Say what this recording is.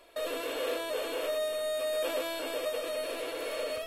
Effect was created with a standard wood violin. I used a tascam DR-05 to record. My sounds are completely free, use them for whatever you'd like.